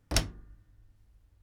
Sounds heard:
slam, door, domestic sounds and home sounds